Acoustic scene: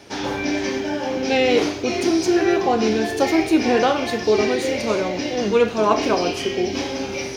restaurant